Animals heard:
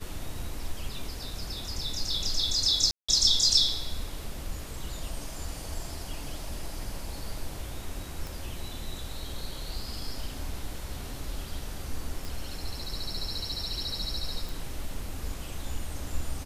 Black-throated Blue Warbler, Blackburnian Warbler, Eastern Wood pewee, Ovenbird, Pine Warbler, Red-eyed Vireo